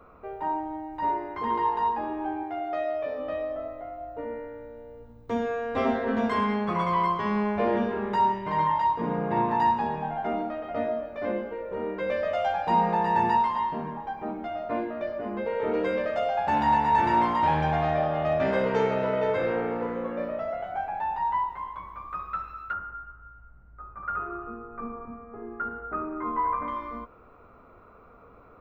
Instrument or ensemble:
solo piano